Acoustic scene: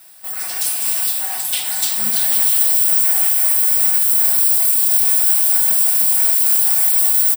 restroom